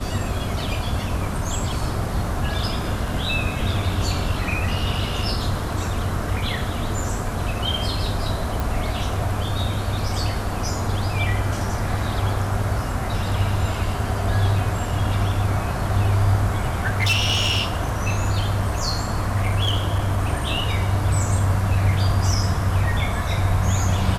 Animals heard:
Gray Catbird, Red-winged Blackbird